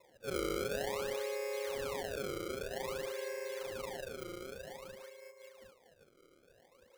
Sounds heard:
harmonica, musical instrument, music